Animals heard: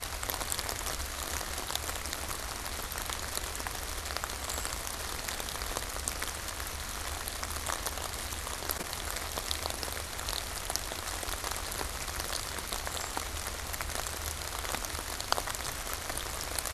Brown Creeper